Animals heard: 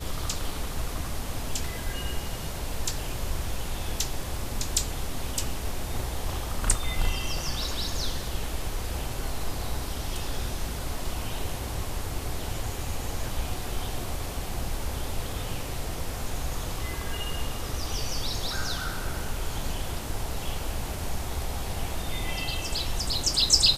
American Crow, Black-capped Chickadee, Chestnut-sided Warbler, Eastern Chipmunk, Ovenbird, Red-eyed Vireo, Wood Thrush